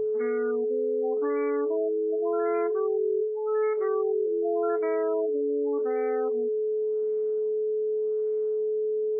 Sax Tenor - A minor
Part of the Good-sounds dataset of monophonic instrumental sounds.
instrument::sax_tenor
note::A
good-sounds-id::6153
mode::natural minor
Aminor, good-sounds, neumann-U87, sax, scale, tenor